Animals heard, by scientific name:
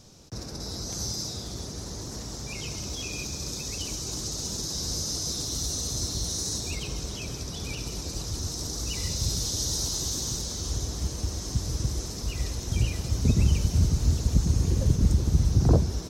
Magicicada cassini